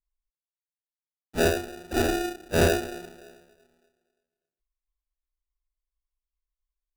3 short hits with strings. Think this will be perfect in a scary movie a' la Hitchcock :) Made it in GarageBand for something called Victors Crypt.